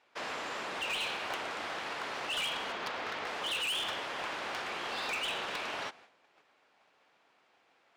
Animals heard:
Black-throated Green Warbler, Blackburnian Warbler, Red-eyed Vireo